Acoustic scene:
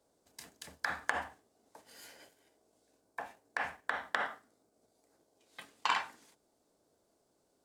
kitchen